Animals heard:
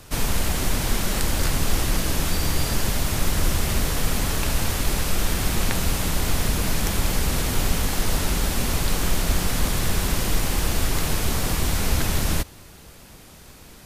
Black-throated Green Warbler